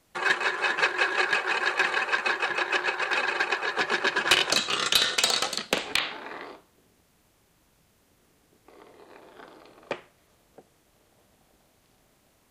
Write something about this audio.
MOUSE TRAP BOARD GAME
The sound of a marble set off in a game of Mouse Trap, missing its intended target on the board and spilling onto a wooden table.
Board-game, Marble, Table